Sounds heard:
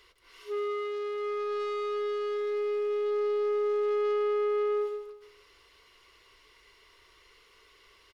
wind instrument and woodwind instrument, musical instrument, music